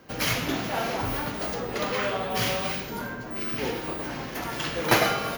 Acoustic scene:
cafe